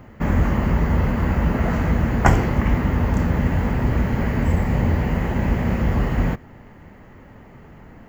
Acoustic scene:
street